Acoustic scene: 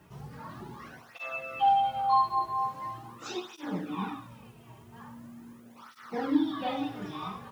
elevator